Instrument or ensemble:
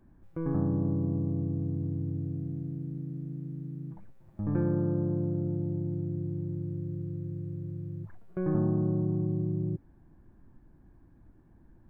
electric guitar